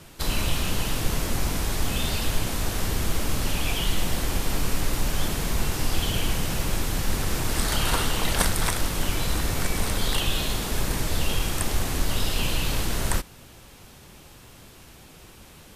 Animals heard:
Red-eyed Vireo